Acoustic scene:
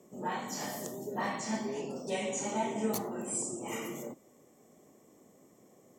subway station